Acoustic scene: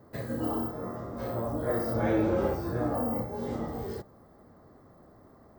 crowded indoor